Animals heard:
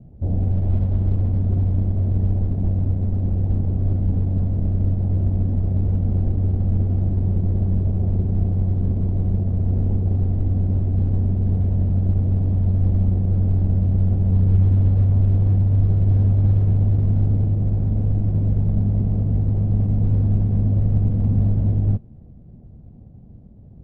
Blue-headed Vireo